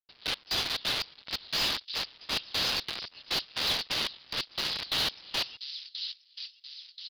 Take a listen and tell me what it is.
Calao Terrestre 01
Song of two males of Southern Ground Hornbill (Calao terrestre, scientific name: Bucorvus leadbeateri) and ambient sounds of the zoo.
animals, Barcelona, birds, calao, field-recording, Spain, Zoo, ZooSonor